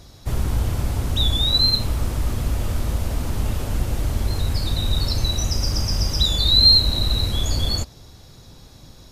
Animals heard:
Eastern Wood pewee, Winter Wren